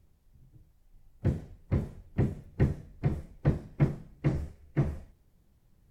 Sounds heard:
hammer, tools